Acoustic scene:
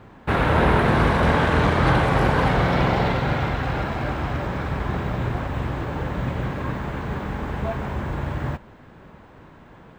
residential area